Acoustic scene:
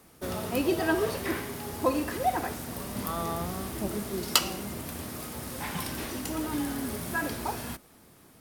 restaurant